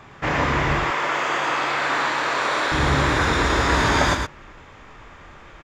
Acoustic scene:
street